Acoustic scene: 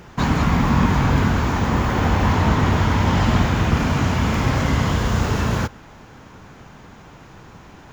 street